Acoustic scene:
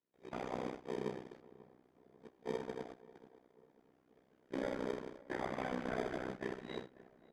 subway station